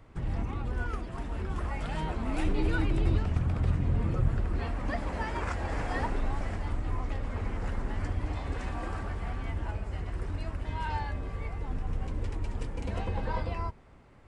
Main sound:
ship or boat